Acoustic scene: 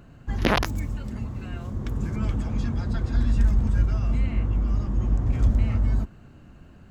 car